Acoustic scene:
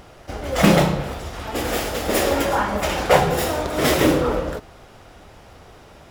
restaurant